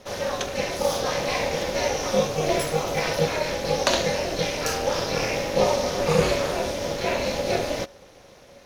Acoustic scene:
restaurant